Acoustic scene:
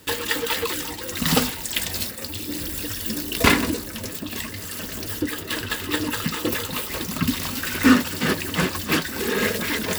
kitchen